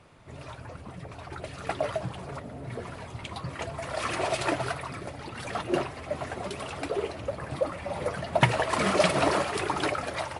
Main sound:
waves